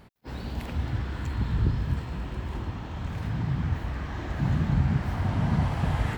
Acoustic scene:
street